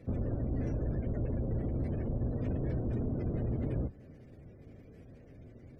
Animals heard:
American Crow